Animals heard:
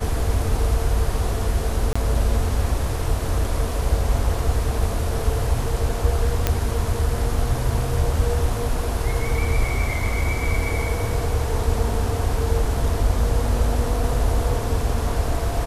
Pileated Woodpecker